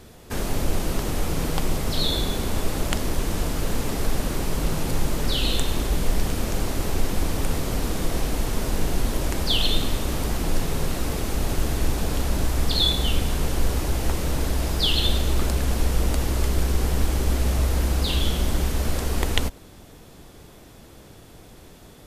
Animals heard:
Blue-headed Vireo